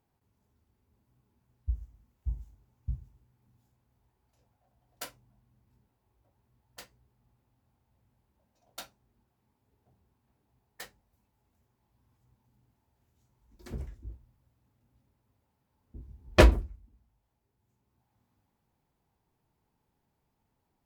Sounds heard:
footsteps, light switch, wardrobe drawer open close